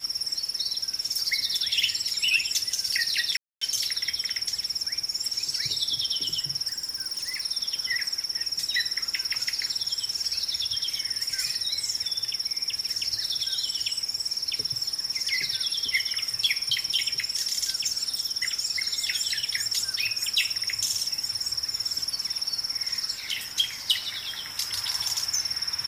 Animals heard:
Red-backed Scrub-Robin, Red-cheeked Cordonbleu